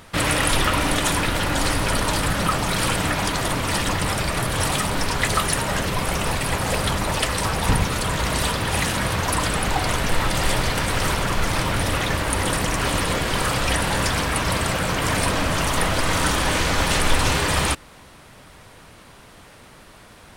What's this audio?
rain traffic thunder
Rain, traffic and some distant thunder. Recorded in Solna, Sweden.
rain, traffic